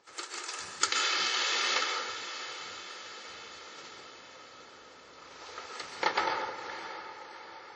A call from an old rotary phone